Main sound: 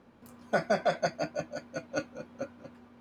laughter